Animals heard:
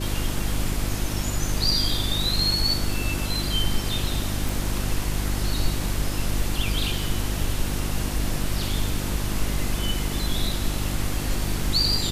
Blue-headed Vireo, Brown Creeper, Eastern Wood pewee, Hermit Thrush, Red-eyed Vireo